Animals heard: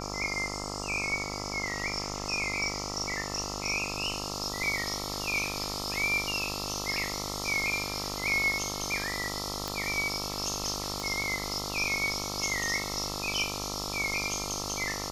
Buff-breasted Wren, Hauxwell's Thrush